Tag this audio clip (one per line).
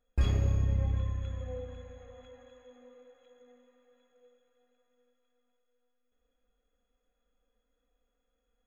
creepy
digital
drama
dramatic
electronic
haunted
hit
horror
metal
scary
sci-fi
shock
sinister
spooky
sting
surprise
suspense
synth
terror
thrill